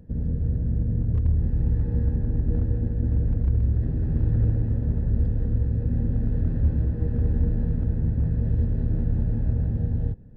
Station Under Soundscape SFX Scary 200731 0025 01
Station Under Soundscape SFX Scary
Recorded Tascam DR-05X
Edited: Adobe + FXs + Mastered
Atmosphere, Cinematic, Dark, Scary, Station